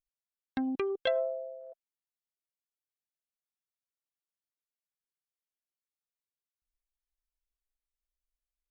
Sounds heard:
ringtone, telephone, alarm